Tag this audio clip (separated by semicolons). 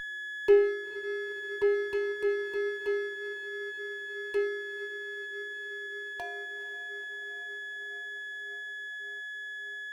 musical-instrument; instrument; african; toy; tone; thumb-piano; plucked